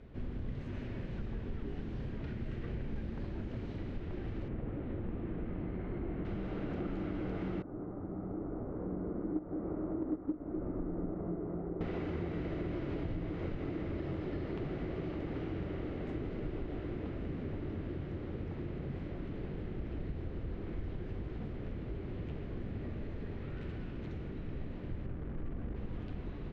Katuhäly, kaupunki / Street in the city in the center of Helsinki in the 2000s, people, footsteps, talking, trams, a few cars
Helsinki, Aleksanterinkatu 2000-luvulla, rauhallinen. Jalankulkijoita, monikielistä puheensorinaa, askeleita. Epämääräistä kolinaa paikoin kauempaa. Pari autoa ohi, loppupuolella raitiovaunuja.
Äänitetty / Rec: Zoom H2, internal mic
Paikka/Place: Suomi / Finland / Helsinki
Aika/Date: 30.07.2008
Finnish-Broadcasting-Company, Tehosteet, Kaupunki, Yle, City, Finland, Suomi, Yleisradio